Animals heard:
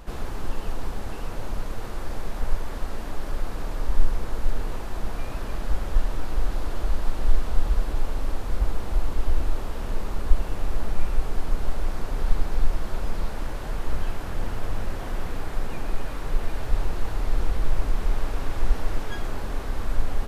American Robin